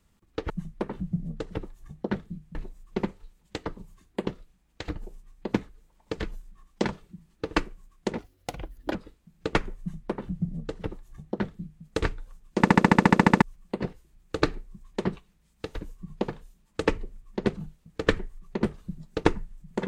Walking with slipper on the wooden ground. Recorded with a Blue Yeti.
walk, slipper, walking, floor